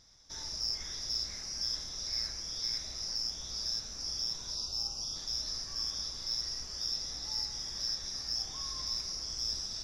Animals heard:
Black-faced Antthrush, Gray Antbird, Screaming Piha, Wing-barred Piprites, unidentified bird